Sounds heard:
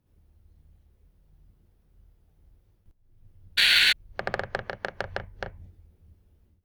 bird, wild animals, animal